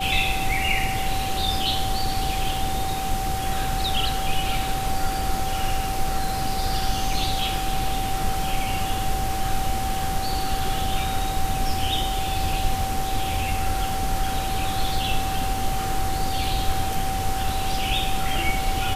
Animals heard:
American Crow, Black-throated Blue Warbler, Eastern Wood pewee, Red-eyed Vireo, Rose-breasted Grosbeak